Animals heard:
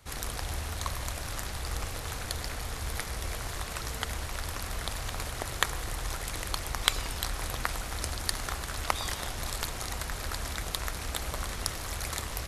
Yellow-bellied Sapsucker